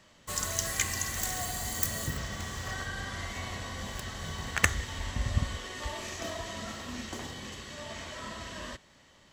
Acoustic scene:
restroom